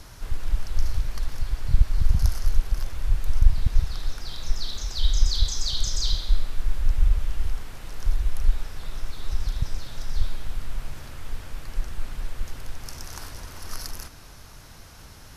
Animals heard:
Ovenbird